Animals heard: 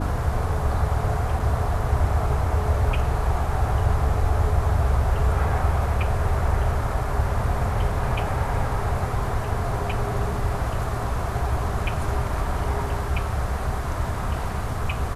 Red-winged Blackbird